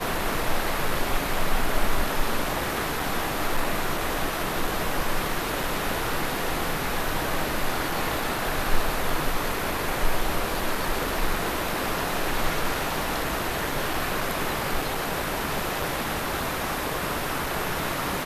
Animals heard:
unidentified bird